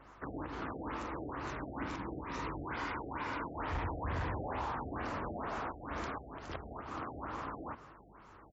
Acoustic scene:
street